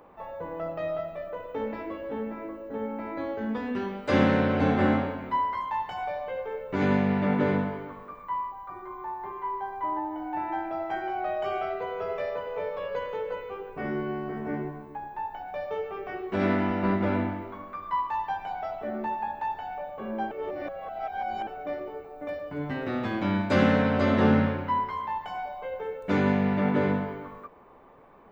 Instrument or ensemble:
solo piano